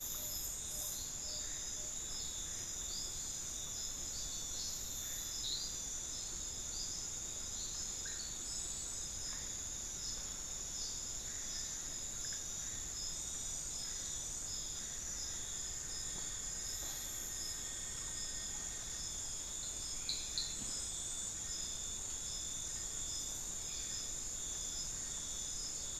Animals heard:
Ferruginous Pygmy-Owl, Tawny-bellied Screech-Owl